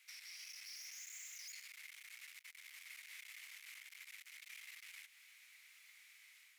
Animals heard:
Northern Parula